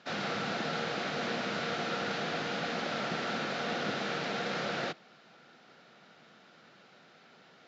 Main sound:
fan